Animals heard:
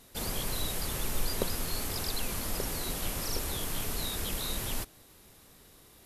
Eurasian Skylark